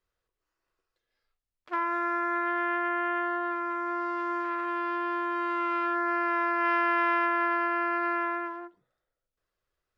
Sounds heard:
trumpet, brass instrument, musical instrument, music